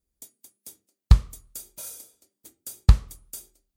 Reggae drum loops
drum, reggae